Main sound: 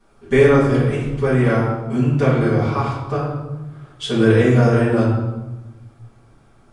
speech